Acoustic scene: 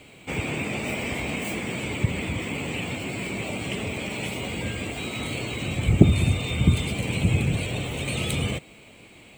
street